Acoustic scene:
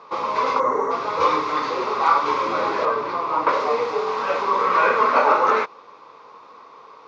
restaurant